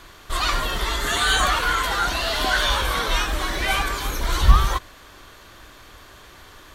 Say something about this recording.
School, big break
children, kidsbreak, playground, school